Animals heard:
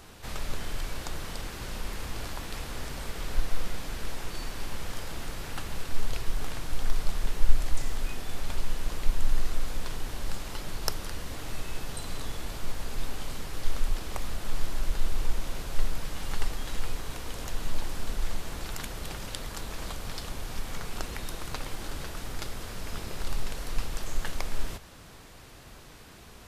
Hermit Thrush